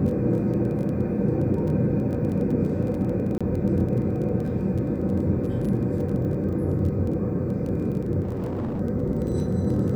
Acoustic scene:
subway